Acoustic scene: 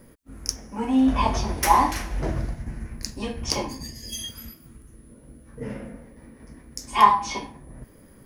elevator